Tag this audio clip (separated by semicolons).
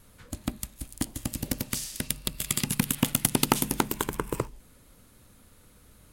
scrape; scratch